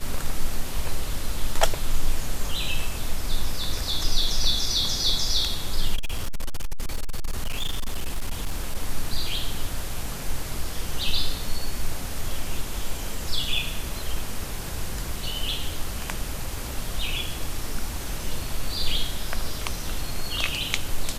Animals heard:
Black-throated Green Warbler, Ovenbird, Red-eyed Vireo